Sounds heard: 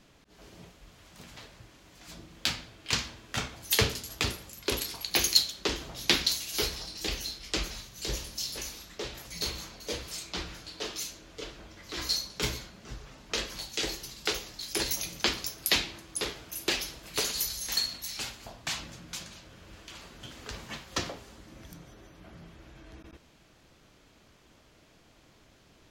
footsteps, keychain